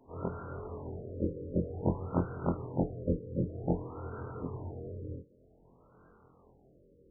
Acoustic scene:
kitchen